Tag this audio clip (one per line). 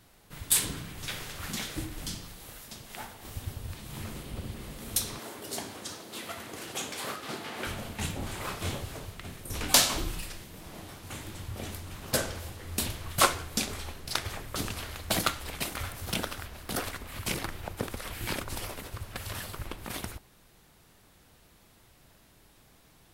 elevator
door
field-recording
closes
opens
interior